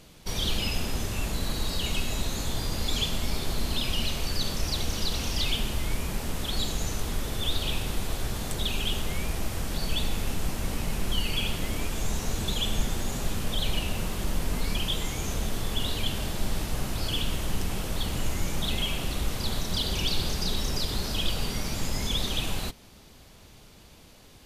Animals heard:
Black-and-white Warbler, Black-capped Chickadee, Eastern Wood pewee, Ovenbird, Red-eyed Vireo, Tufted Titmouse, Winter Wren